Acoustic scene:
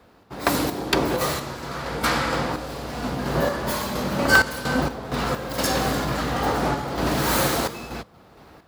restaurant